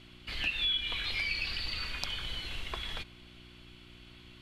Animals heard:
Apapane